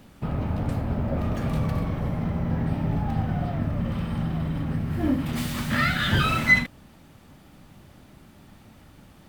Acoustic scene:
bus